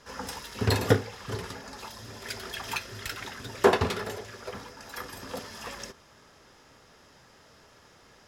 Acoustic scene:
kitchen